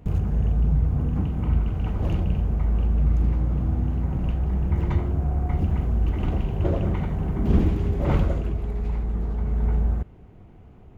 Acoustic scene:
bus